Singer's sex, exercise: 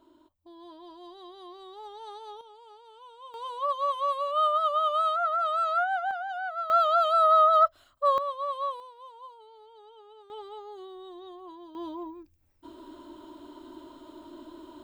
female, scales